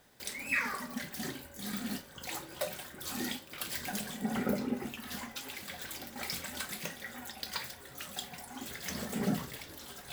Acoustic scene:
restroom